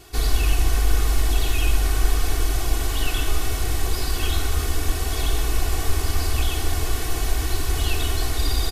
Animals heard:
Red-eyed Vireo, Song Sparrow